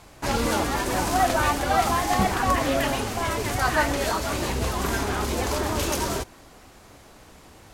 Thailand Bangkok side street market walla voices +vendor shouting periodically close WARNING LOUD, and distant traffic